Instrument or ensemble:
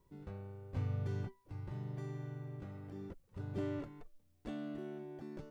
acoustic guitar